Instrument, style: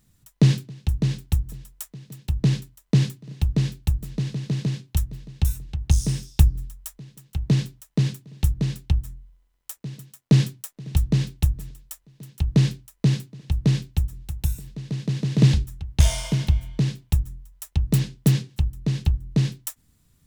drum kit, funk